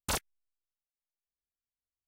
A short electronic soundeffect that makes me think of a short lasergun blast. This sound was created using the Waldorf Attack VSTi within Cubase SX.